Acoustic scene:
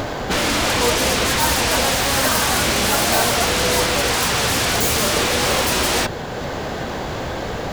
crowded indoor